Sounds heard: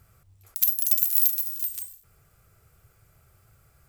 coin (dropping), domestic sounds and home sounds